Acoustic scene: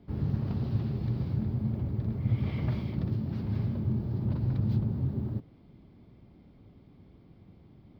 car